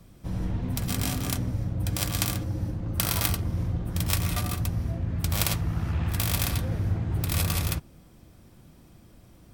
Raceway Welding - Engines, Spot Welding
Someone welding part of a car.
buzz, car, weld, spot, tools, mechanics, tool, buzzing, electric, welding